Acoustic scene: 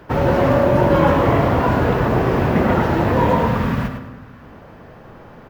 crowded indoor